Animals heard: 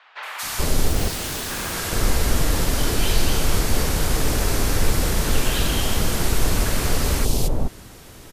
Red-eyed Vireo